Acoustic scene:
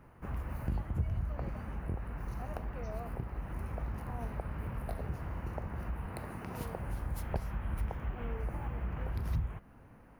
residential area